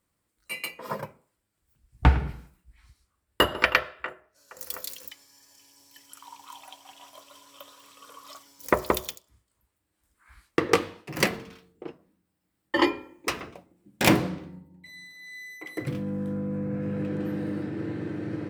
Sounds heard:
cutlery dishes, door open close, microwave, running water, wardrobe drawer open close